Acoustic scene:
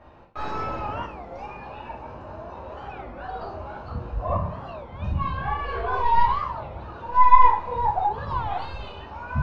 park